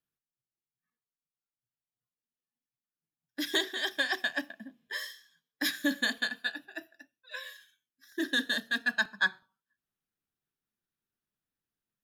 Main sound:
laughter